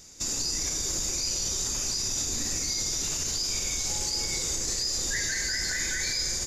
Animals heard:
Hauxwell's Thrush, Screaming Piha, Solitary Black Cacique, Spot-winged Antshrike